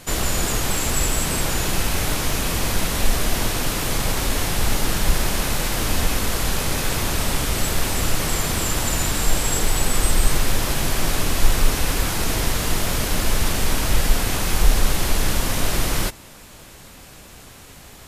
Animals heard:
Golden-crowned Kinglet, Red-breasted Nuthatch